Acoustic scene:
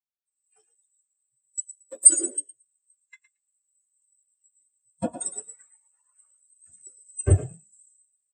kitchen